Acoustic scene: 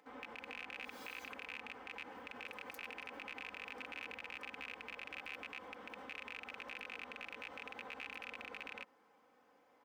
car